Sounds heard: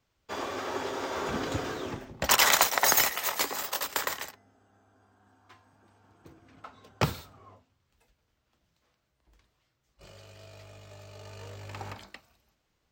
coffee machine, cutlery dishes